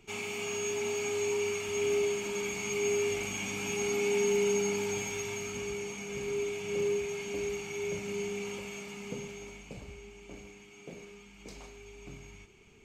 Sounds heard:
footsteps, vacuum cleaner